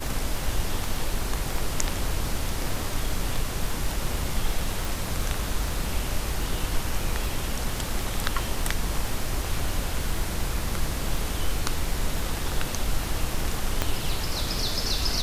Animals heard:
Ovenbird